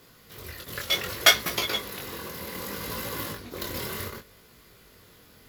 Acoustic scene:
kitchen